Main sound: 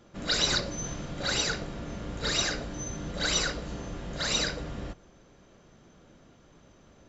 slide rail